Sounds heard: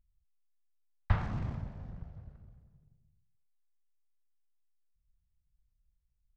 explosion